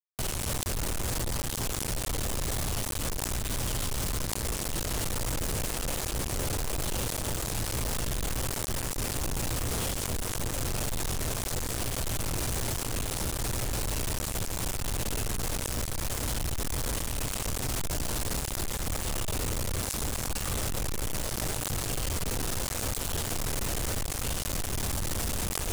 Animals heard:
Red-eyed Vireo